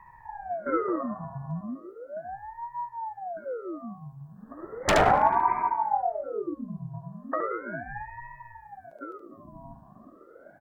horror ambient factory
Sound of chains and the ticking on an iron rail mixed together and proccesed. Creates the sound of a creepy factory perfect for horror themed projects.
Sounds recorded with a phone and edited with audacity.
horror, sinister, factory, thrill, anxious, suspense, haunted, scary, creepy, terrifying, spooky, ambient